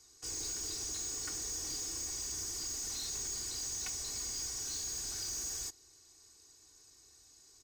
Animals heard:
Buff-throated Woodcreeper